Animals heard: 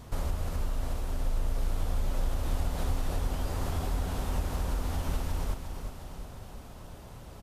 Purple Finch, Red-eyed Vireo